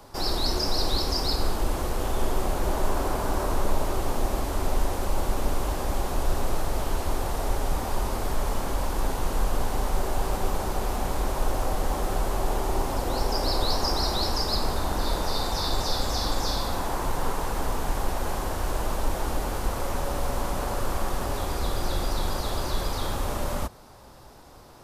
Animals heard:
Common Yellowthroat, Ovenbird